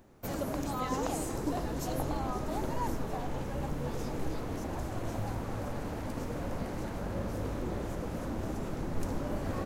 Ambience sounds recorded near the Wrocław's Town Hall.